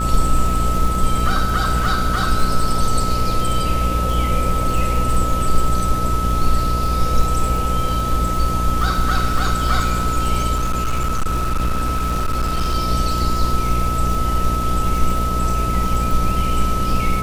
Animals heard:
American Crow, American Robin, Black-and-white Warbler, Blue Jay, Chestnut-sided Warbler, Eastern Wood pewee, Hairy Woodpecker